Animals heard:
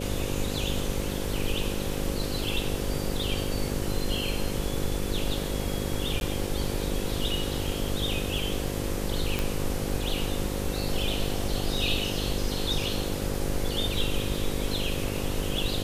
Black-and-white Warbler, Eastern Wood pewee, Ovenbird, Red-eyed Vireo, White-throated Sparrow